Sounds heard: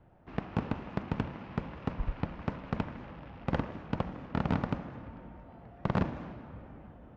fireworks, explosion